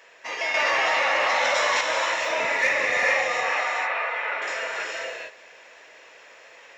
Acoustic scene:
crowded indoor